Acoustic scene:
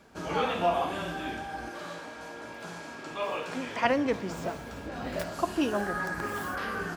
cafe